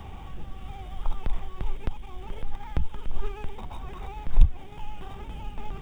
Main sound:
mosquito